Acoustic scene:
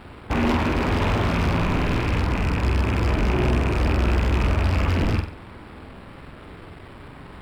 street